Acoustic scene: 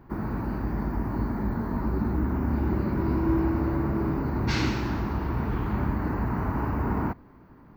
street